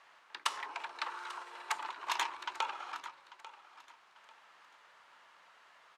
VHS Cassette Eject
Ejecting a VHS cassette from a Philips VR6585 VCR. Recorded with a Zoom H5 and a XYH-5 stereo mic.
machine, vcr, player, recorder, vhs, mechanical, cassette, tape